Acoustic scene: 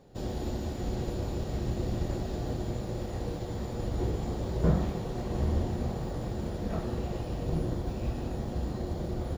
elevator